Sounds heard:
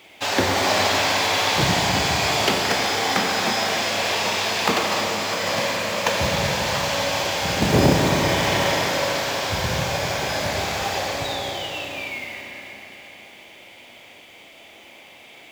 vacuum cleaner